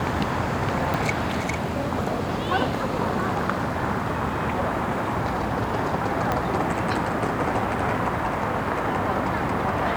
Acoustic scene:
residential area